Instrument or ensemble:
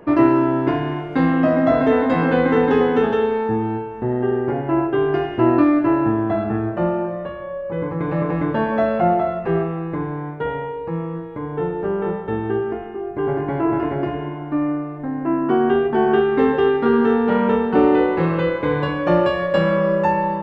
solo piano